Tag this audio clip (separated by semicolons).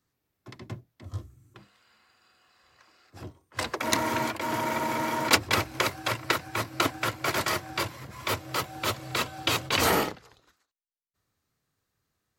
paper; print; printer